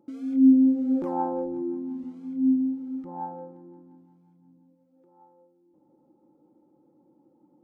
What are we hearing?
Good day. This short sound make by Synth1. Hope - you enjoy/helpful
sounddesign, gamesound, gameaudio, sound-design, sfx